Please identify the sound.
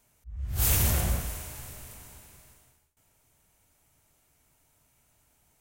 Skyrim Heal Start
Made for "Skyrim IRL" from Cyberkineticfilms. This is the start "sizzle" of the healing sound from Skyrim. Mixed from other sounds, it closely resembles the sound of the spell in the Game
spell, magic, scrolls, dragon, IRL, mage, elder, dovah, skyrim, dovahkiin